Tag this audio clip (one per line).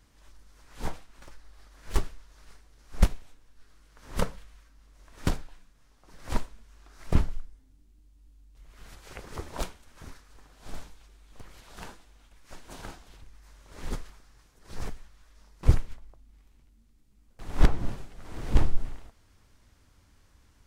bed
covers
flap
flapping
usi-pro